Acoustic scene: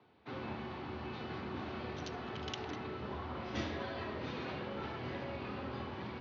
restaurant